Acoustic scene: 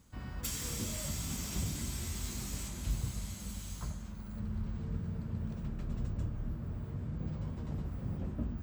bus